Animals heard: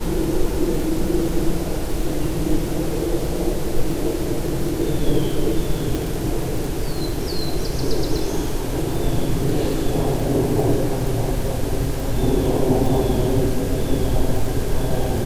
Black-throated Blue Warbler, Blue Jay